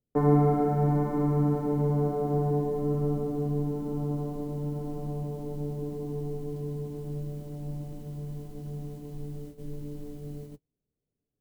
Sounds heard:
piano, keyboard (musical), musical instrument, music